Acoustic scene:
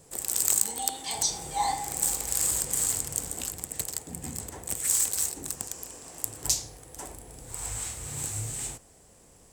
elevator